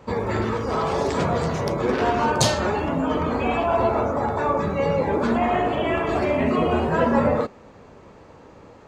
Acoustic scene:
cafe